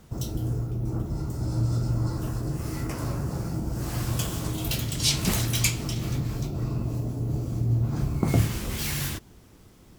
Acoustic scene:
elevator